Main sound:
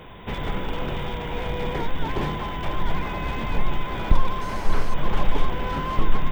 mosquito